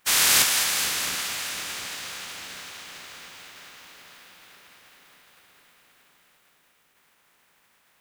trance noise rise, reverse crush
revers crush delay, without first hit.